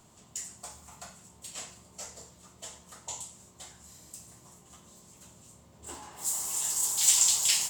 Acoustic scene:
restroom